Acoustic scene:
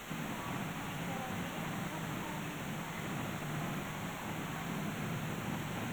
subway